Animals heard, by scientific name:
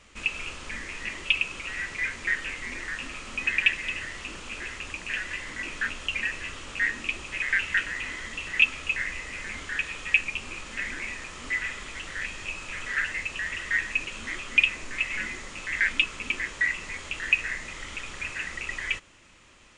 Boana bischoffi, Leptodactylus latrans, Sphaenorhynchus surdus